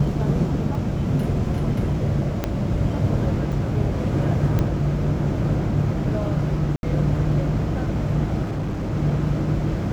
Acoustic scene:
subway